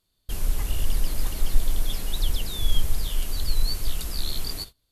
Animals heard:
Erckel's Francolin, Eurasian Skylark